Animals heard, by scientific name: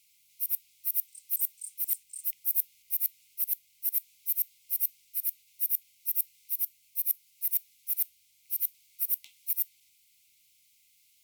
Platycleis intermedia